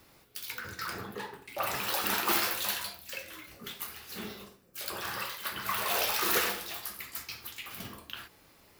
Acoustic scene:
restroom